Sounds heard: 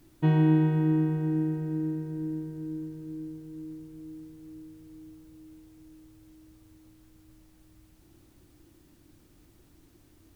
acoustic guitar, strum, guitar, plucked string instrument, musical instrument, music